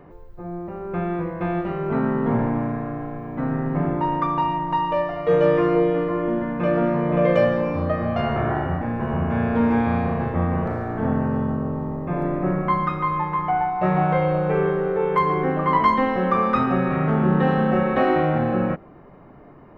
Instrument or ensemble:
solo piano